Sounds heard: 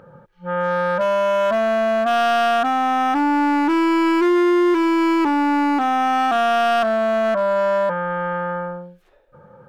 wind instrument and woodwind instrument, musical instrument, music